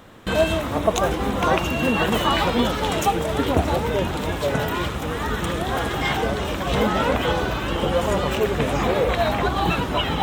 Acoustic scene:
park